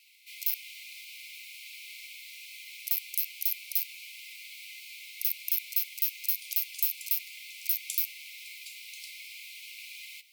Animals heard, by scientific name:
Poecilimon propinquus